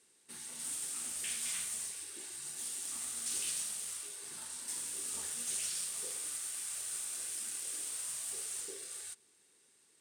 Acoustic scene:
restroom